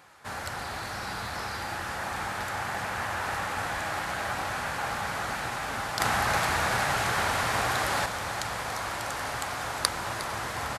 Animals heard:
Common Yellowthroat